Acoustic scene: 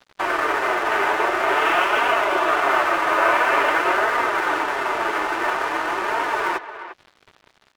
street